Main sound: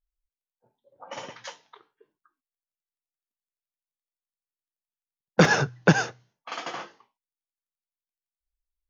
cough